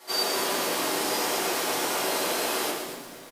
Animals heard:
Black-throated Green Warbler, Blue-headed Vireo